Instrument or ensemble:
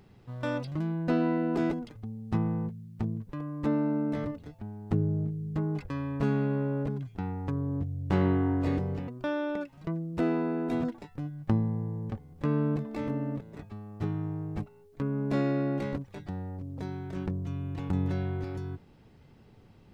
acoustic guitar